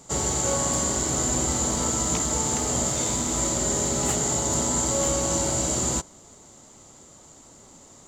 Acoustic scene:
cafe